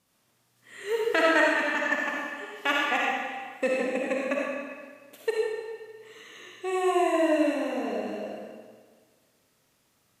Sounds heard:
laughter, human voice